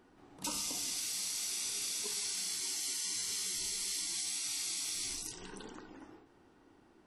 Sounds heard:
water tap and faucet, domestic sounds and home sounds